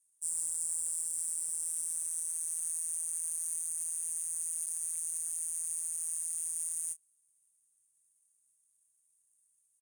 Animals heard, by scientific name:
Diceroprocta eugraphica